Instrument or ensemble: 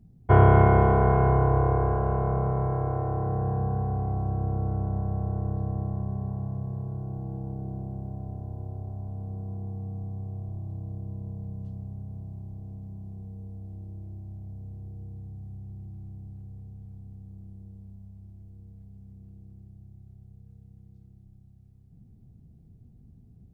grand piano